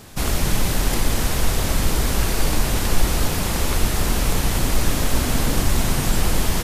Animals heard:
Blackburnian Warbler